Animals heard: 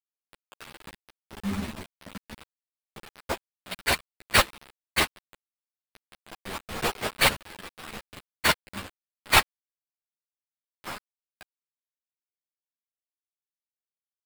Chestnut Weaver, Red-cheeked Cordonbleu